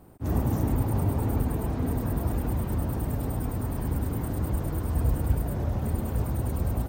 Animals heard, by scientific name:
Tettigonia viridissima